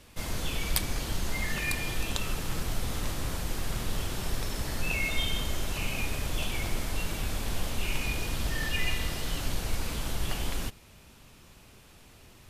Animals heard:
American Robin, Black-and-white Warbler, Black-throated Green Warbler, Wood Thrush